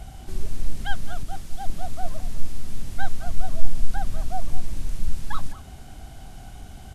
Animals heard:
Hawaiian Petrel